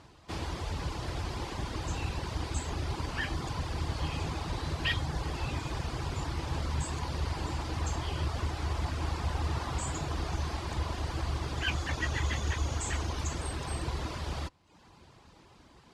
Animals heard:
American Robin, Downy Woodpecker, unidentified bird